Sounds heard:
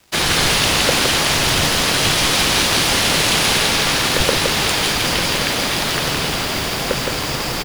wind